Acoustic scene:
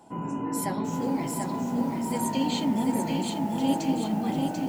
subway